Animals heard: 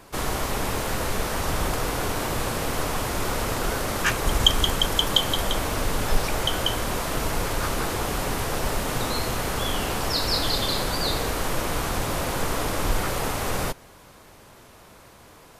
Fox Sparrow, Steller's Jay